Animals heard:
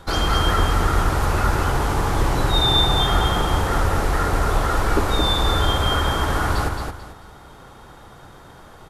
American Crow, Black-capped Chickadee, Yellow Warbler